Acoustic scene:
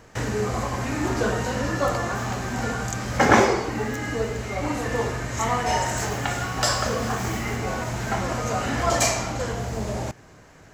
restaurant